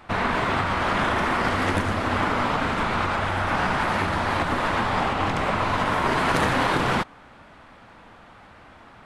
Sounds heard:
traffic noise and roadway noise, motor vehicle (road), vehicle